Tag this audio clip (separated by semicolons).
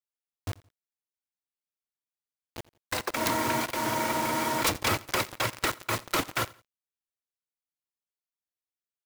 paper; print; printer